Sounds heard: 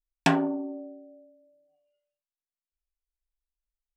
snare drum, drum, percussion, musical instrument, music